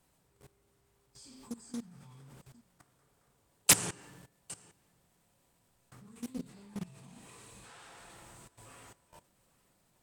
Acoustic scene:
elevator